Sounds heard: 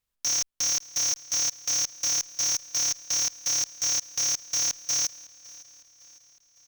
alarm